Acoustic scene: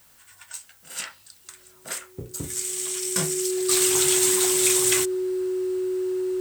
restroom